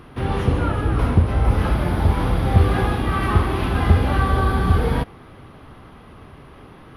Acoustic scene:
cafe